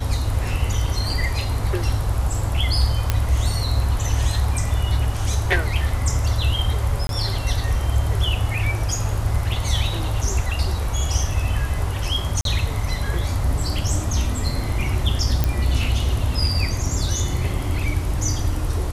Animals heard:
Gray Catbird, Wood Thrush